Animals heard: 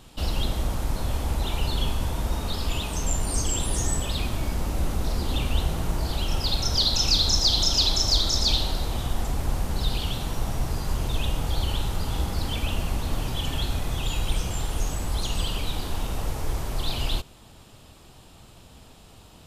Black-throated Green Warbler, Blackburnian Warbler, Ovenbird, Red-eyed Vireo, Wood Thrush